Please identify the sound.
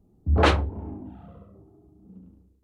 perc door
Filtered door opening sample for Sonic Pi Library. Part of the first Mehackit sample library contribution.
sound-design, percussion, sounddesign, filtered, door, sample, open, mehackit